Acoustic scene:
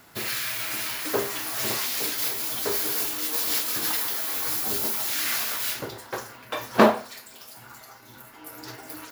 restroom